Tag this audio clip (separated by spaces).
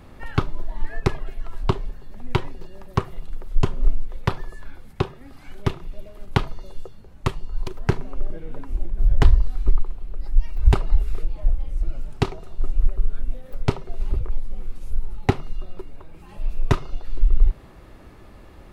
ball basket sport